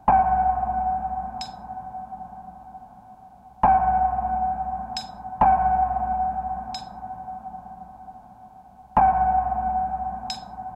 Ambient Groove 001
Produced for ambient music and world beats. Perfect for a foundation beat.
loops, ambient